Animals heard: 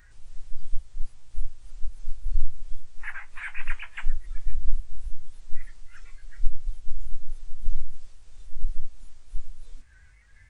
Band-rumped Storm-Petrel